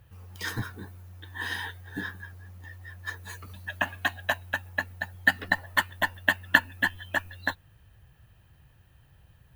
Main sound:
laughter